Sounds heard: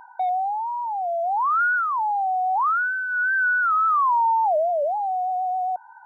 musical instrument, music